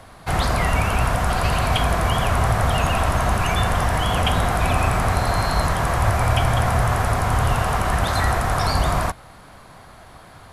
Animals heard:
American Robin, Gray Catbird